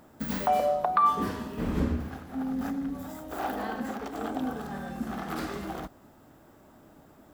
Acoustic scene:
cafe